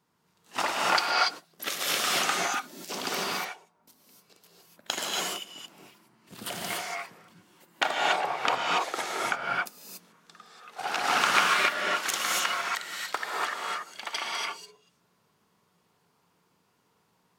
SFX wood stone floor scraping pile
SFX, wood, fall, pile, bunch, stone floor, drop, falling, hit, impact, scraping
pile, drop, hit, floor, falling, impact, stone, SFX, wood, bunch, scraping, fall